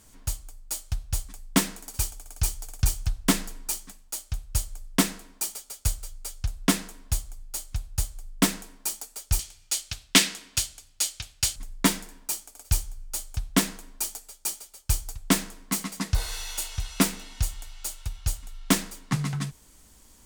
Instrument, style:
drum kit, hiphop